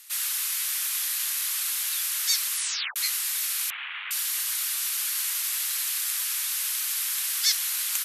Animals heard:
Hawaii Amakihi